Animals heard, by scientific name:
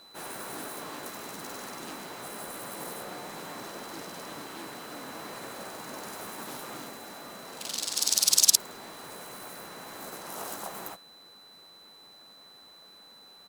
Chorthippus apicalis